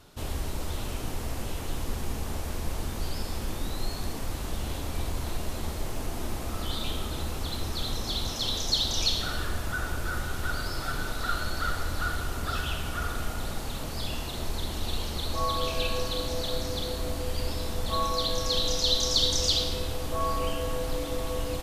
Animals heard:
American Crow, Eastern Wood pewee, Ovenbird, Red-eyed Vireo